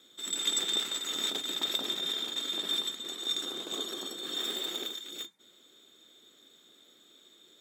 This is the sound of a brick being dragged across a concrete floor. Some suggestions for alternate uses could be a for a large stone door or other such thing.